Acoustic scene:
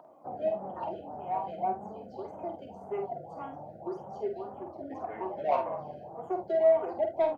car